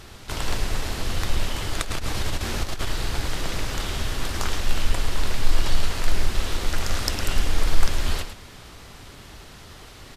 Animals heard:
Red-eyed Vireo